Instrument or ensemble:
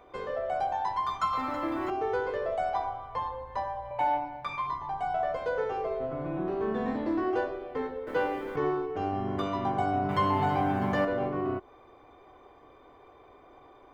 solo piano